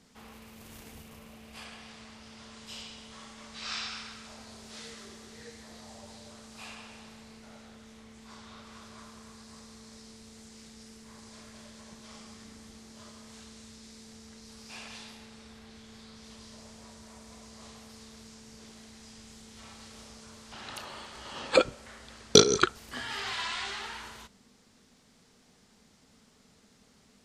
georgia informationcenter burpsqueak
A rest stop just inside the Georgia border on I-95 recorded with DS-40 and edited in Wavosaur.
field-recording, road-trip